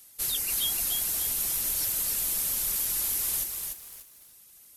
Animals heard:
Hawaii Amakihi, House Finch